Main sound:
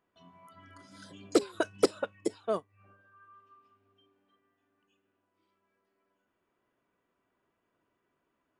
cough